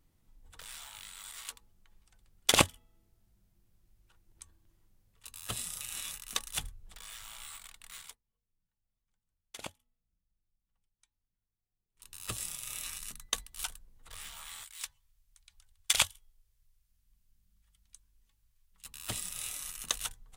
A Medium format camera. Shutter relase at a 15th 30th and 60th of a second.